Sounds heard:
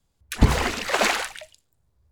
water, splash and splatter, liquid